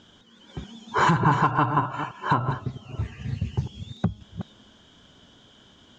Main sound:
laughter